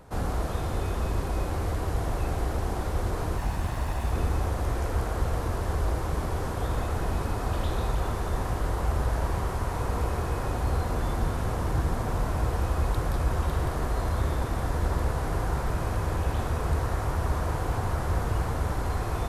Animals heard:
Black-capped Chickadee, Tufted Titmouse, Wood Thrush